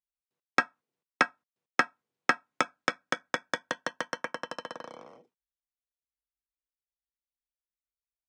Bouncing Golf Ball
This is a close up recording of a golf ball being dropped on a thick marble table.